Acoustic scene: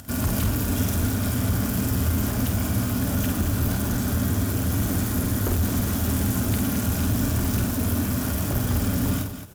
kitchen